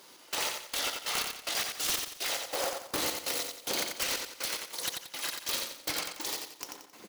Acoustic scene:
kitchen